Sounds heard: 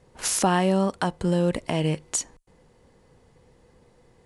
female speech and woman speaking, speech, human voice